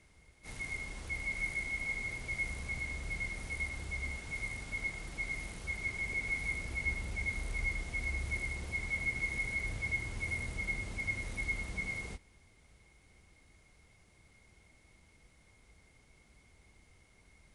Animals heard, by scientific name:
Antaxius kraussii